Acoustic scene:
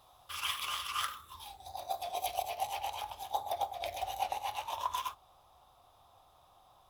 restroom